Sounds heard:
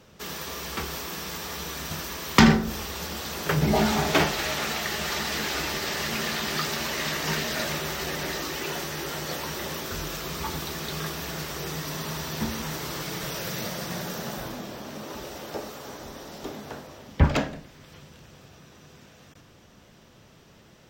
door open close, running water, toilet flushing